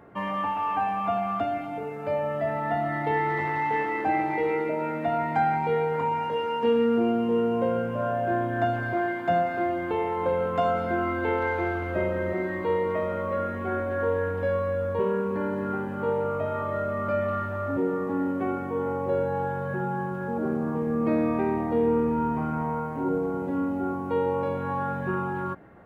Chonology of love
This melody came up to my mind when I was exploring different Pad sounds over piano.
atmosphere, piano, drama, hope, pad, movie, love, music, sad, cinematic, theme, emotional, dramatic, film, romantic